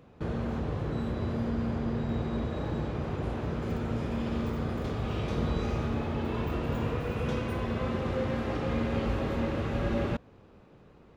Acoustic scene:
subway station